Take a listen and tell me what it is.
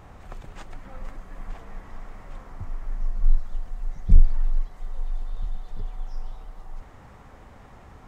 Bus starting engine and driving away.
bus, camera, engine, motor, movie, talk, truck